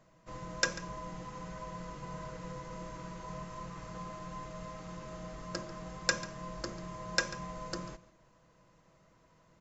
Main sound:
valve